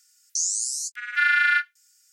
Synthesized version of drone activation sound from Oblivion (2013) movie.
Synth: U-HE Zebra
Processing: None
blip, communication, drone, oblivion, signal, ui